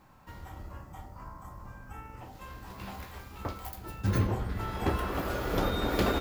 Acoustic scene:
elevator